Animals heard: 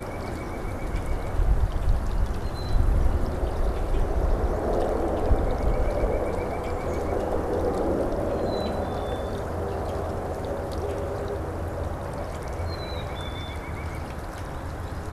Black-capped Chickadee, Common Grackle, White-breasted Nuthatch